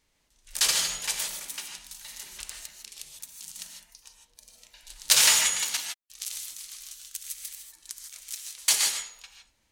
metal shop hoist chains thick rattle hit metal
chains, hoist, metal, rattle, shop, thick